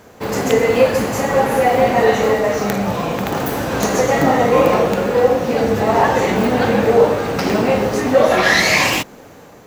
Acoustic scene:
cafe